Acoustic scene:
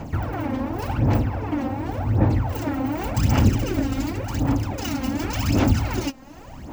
bus